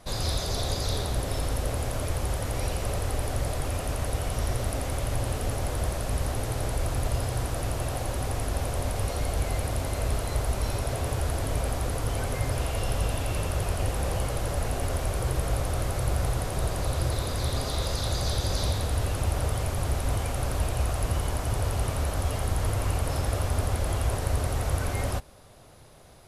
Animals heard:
Ovenbird, Red-winged Blackbird